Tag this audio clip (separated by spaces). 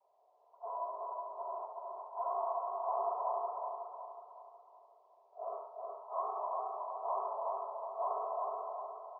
field-recording lemur madagascar monkey primates zoo